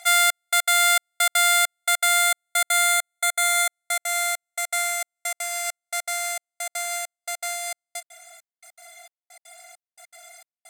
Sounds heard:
harmonica, musical instrument, music